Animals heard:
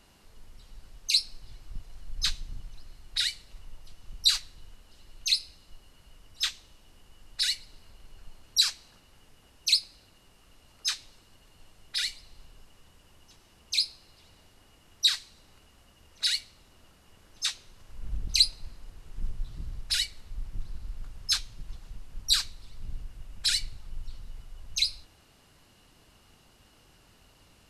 Black-headed Saltator